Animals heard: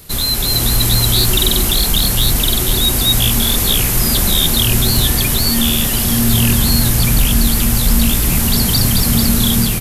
Eurasian Skylark